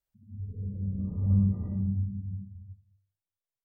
cannon-gift
A hollow sound of wind blowing across the barrel of your cannon.
From my short, free, artistic monster game.
I used the Olympus VN-541PC to record.
blow, bottle, empty, hollow, hoot, jug, low, pipe, pottery, wind